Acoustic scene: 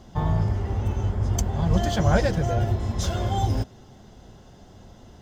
car